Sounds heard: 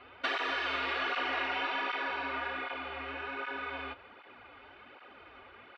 crash cymbal, cymbal, percussion, musical instrument, music